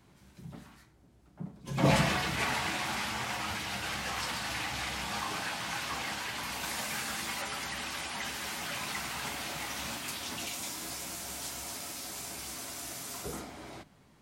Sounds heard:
footsteps, running water, toilet flushing